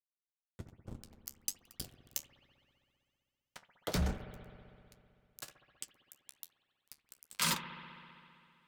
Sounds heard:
door open close, footsteps, keychain